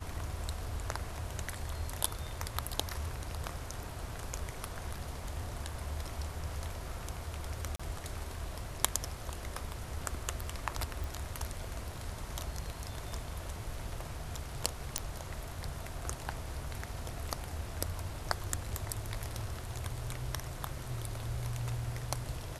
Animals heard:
Black-capped Chickadee